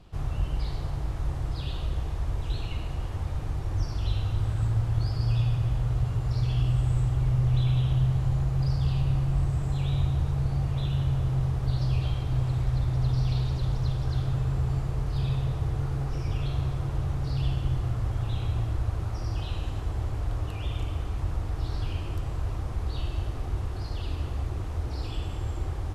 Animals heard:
Ovenbird, Red-eyed Vireo, unidentified bird